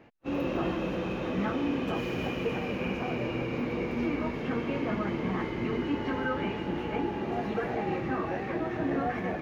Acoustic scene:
subway